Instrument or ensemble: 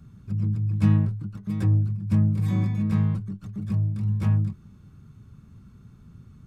acoustic guitar